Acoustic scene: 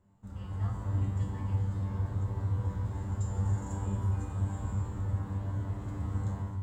car